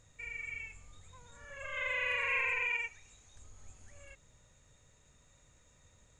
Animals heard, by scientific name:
Ameerega picta, Leptodactylus fuscus, Physalaemus albonotatus